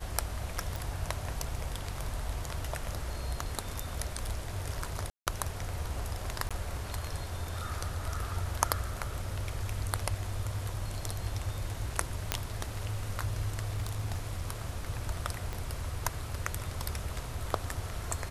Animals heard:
American Crow